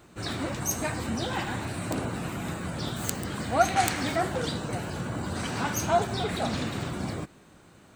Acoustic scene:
park